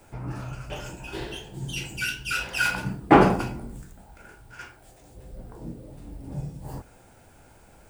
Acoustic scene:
elevator